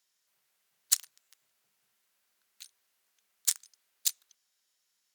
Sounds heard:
fire